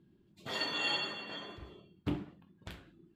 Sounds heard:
cutlery dishes, footsteps